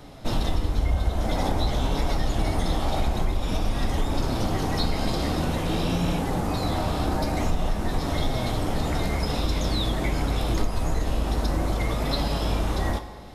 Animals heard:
Red-winged Blackbird, unidentified bird